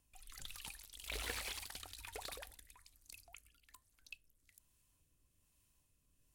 Squeezing sponge into bucket of water
Squeezing a sponge into a plastic bucket water. Recorded with a Zoom H4n